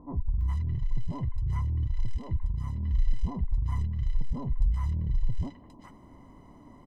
saw brain
bass, fx, reason, saw, woble